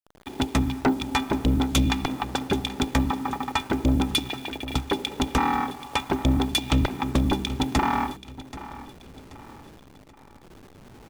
Woodpecker Loop 100 bpm
Percussion loop, done in Ableton Live.
loop, percussion